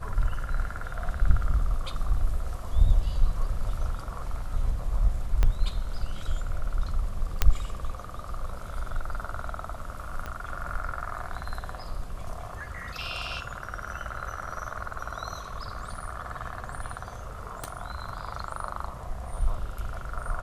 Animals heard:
Common Grackle, Eastern Phoebe, European Starling, Red-winged Blackbird, unidentified bird